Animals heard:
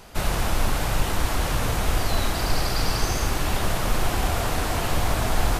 Black-throated Blue Warbler, Red-eyed Vireo